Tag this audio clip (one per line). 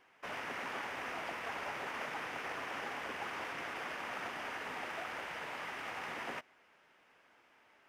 rushing
processed